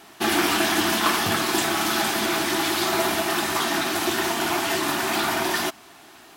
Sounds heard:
toilet flushing